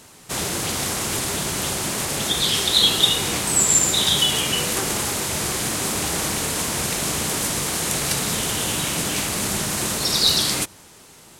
20190626.still.forest.099
Starts with callings from a common chaffinch, crow squawking, murmur of leaves, and some insects. EM172 Matched Stereo Pair (Clippy XLR, by FEL Communications Ltd) into Sound Devices Mixpre-3. Recorded near El Roblón de Estalaya, a remarkably old Oak in N Spain (Palencia province)
birds, nature